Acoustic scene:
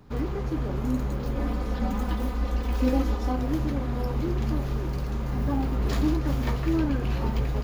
crowded indoor